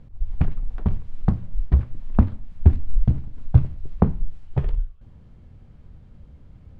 footsteps stairs fast
in-built mics on zoom h4n strapped to my leg pointing down as i walked, noise edited, nice clean recording. hope it is of use!